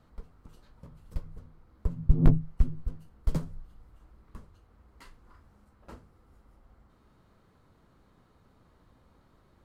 balloon batting 01
swatting a balloon
balloon, bat, play, swat